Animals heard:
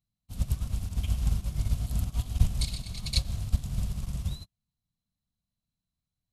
Belted Kingfisher, Eastern Phoebe